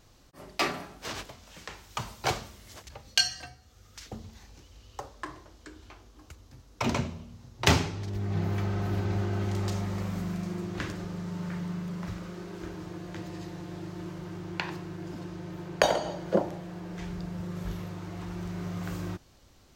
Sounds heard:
cutlery dishes, footsteps, microwave